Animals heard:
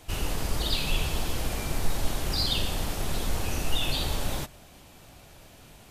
Red-eyed Vireo